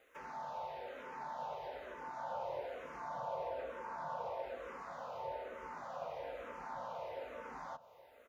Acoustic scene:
restroom